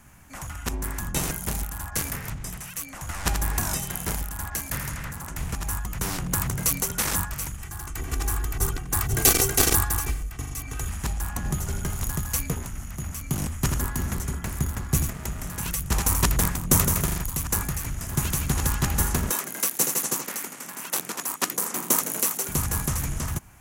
Sunny Cities and who they remind me off that I have been too in the past 5 years. Ambient Backgrounds and Processed to a T.
distorted, glitch, paste, atmospheres, rework, clip, ambient, backgrounds, saturated